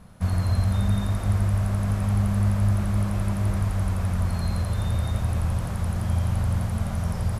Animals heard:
Black-capped Chickadee